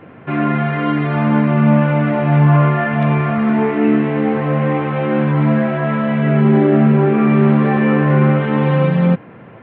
ambiance loop 2
ambiance, ambient, atmosphere, calm